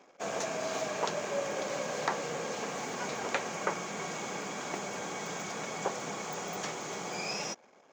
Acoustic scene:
subway